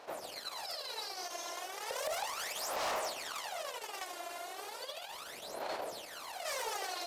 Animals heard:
Black-throated Blue Warbler, Eastern Wood pewee, Red-eyed Vireo